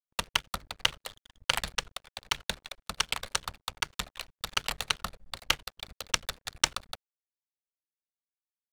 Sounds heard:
typing, domestic sounds and home sounds